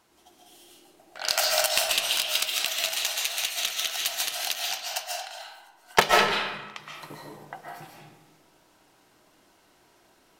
Cachos y dados
The sounds of dices in a leather cup
cacho, dices